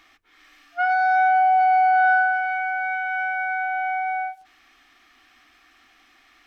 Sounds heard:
wind instrument and woodwind instrument, musical instrument, music